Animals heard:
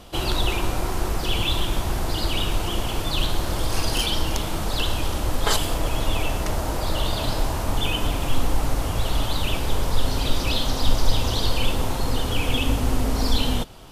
Ovenbird, Red-eyed Vireo